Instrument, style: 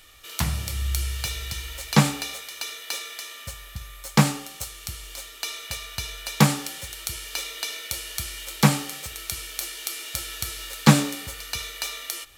drum kit, latin